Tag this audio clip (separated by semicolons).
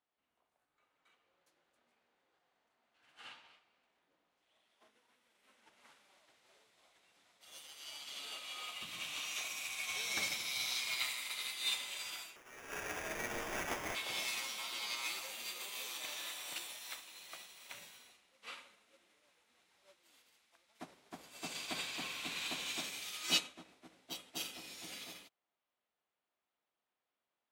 field-recording; construction; seoul; angle-grinder; machine; korea